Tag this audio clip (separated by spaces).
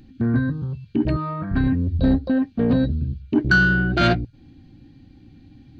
fender funk jazz rhodes